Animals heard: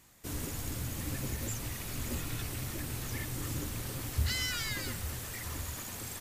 Hadada Ibis